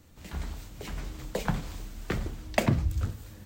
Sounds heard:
footsteps